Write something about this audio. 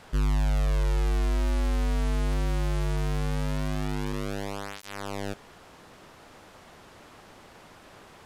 Created in LabChirp using a sqarewave in a frequency of 50Hz and a flanger in 10